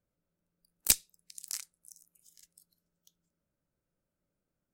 wood break small 1
Small batch of popsicle sticks being broken.
wood-snap, popsicle, break, breaking-sticks, snap, sticks, breaking-wood, wood